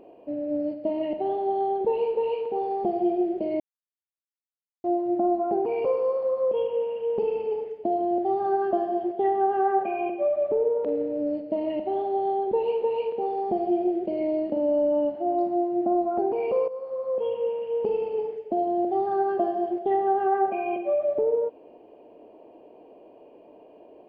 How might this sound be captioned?
Blip Female Vocal Chops
My 100th sound :). New vocal chops, sung by me and edited together. Rather low quality sounding, but that's on purpose. Slight reverb and EQ.
female, voice